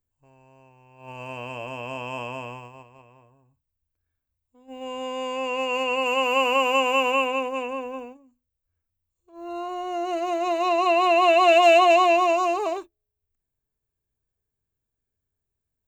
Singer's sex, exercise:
male, long tones